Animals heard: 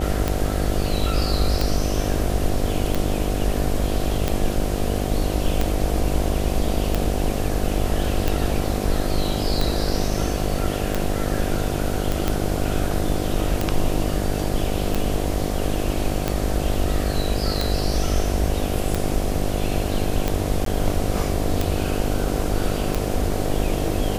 Black-throated Blue Warbler, Red-eyed Vireo